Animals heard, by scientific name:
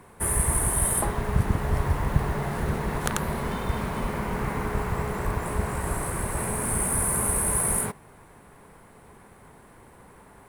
Tettigonia cantans